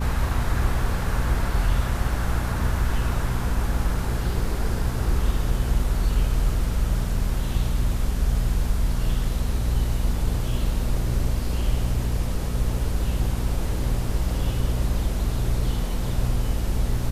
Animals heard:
Ovenbird, Red-eyed Vireo